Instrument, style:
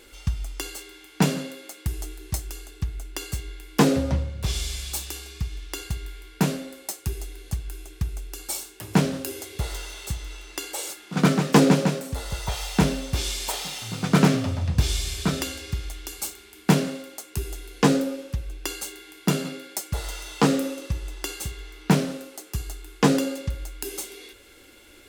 drum kit, rock